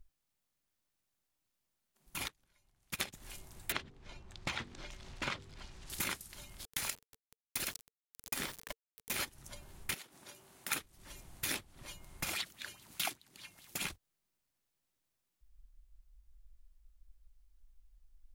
Hoe-work
hoeing the earth with a metal hoe
close perspective
CZ, Czech, Garden, Panska